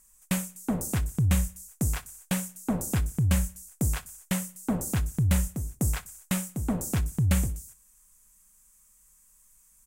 distorted drum loop made using 909 samples including handclap and tom in Linplug RMIV. distorted whilst lying on a bed in a hotel in France. romance in a rhythm. feel my heart beating 2004
loops, 120, breakbeats, drum-loops, drums, bpm